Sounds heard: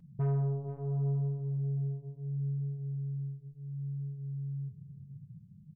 bass guitar, guitar, plucked string instrument, musical instrument, music